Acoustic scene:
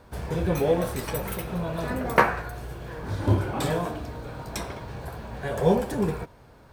restaurant